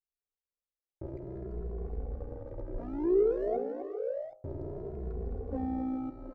Slider 140bpm
8-bit, awesome, chords, digital, drum, drums, game, hit, loop, loops, melody, music, sample, samples, sounds, synth, synthesizer, video